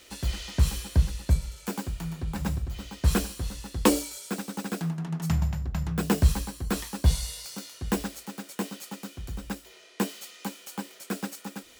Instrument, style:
drum kit, jazz